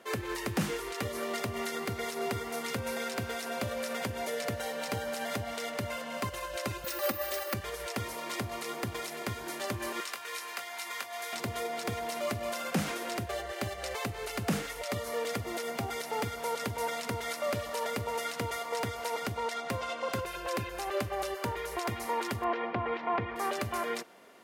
Busybody Loop
Another clip from one of my uncompleted tracks. Like all my loops, it is not even 50% finished and is for anybody to do as they wish.
compression, flange, hats, house, limiters, reverb